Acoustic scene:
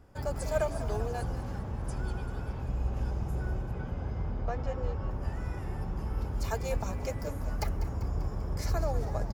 car